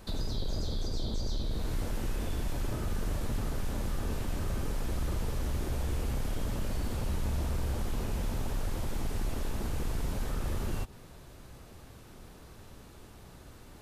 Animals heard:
Hermit Thrush, Ovenbird